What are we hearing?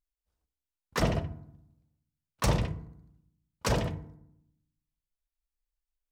Volkswagen Golf II 1.6 Diesel Foley Door Damaged Close Mono
This sound effect was recorded with high quality sound equipment and comes from a sound library called Volkswagen Golf II 1.6 Diesel which is pack of 84 high quality audio files with a total length of 152 minutes. In this library you'll find various engine sounds recorded onboard and from exterior perspectives, along with foley and other sound effects.
vehicle, foley, diesel, close, golf, door